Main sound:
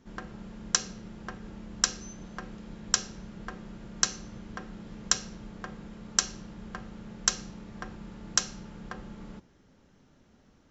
valve